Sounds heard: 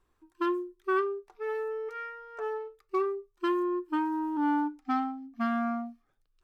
wind instrument and woodwind instrument, musical instrument, music